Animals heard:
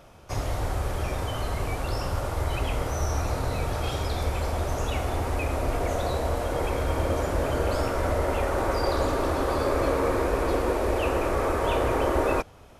Gray Catbird, Song Sparrow